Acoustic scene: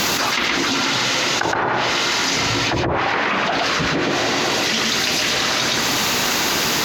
kitchen